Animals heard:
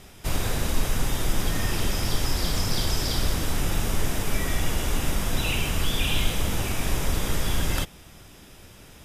Hermit Thrush, Ovenbird, Red-eyed Vireo